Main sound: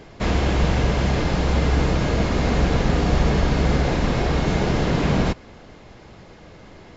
fan